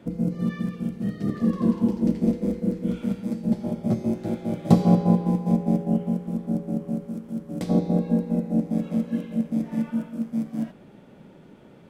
Spring in workshop
The sound is heavily processed, as it's being played through another student's system. You can also hear people in the workshop talking and laughing. Recorded April 24, 2013 using a Zoom H2.